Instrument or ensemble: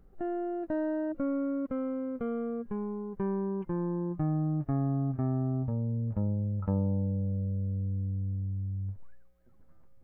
electric guitar